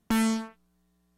multi sample bass using bubblesound oscillator and dr octature filter with midi note name
sample, bass, multi